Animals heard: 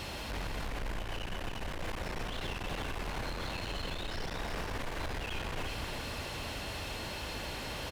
Black-throated Green Warbler, Red-eyed Vireo